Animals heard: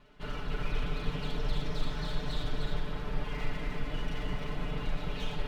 Blue-headed Vireo, Hermit Thrush, Ovenbird, Red-breasted Nuthatch, Red-eyed Vireo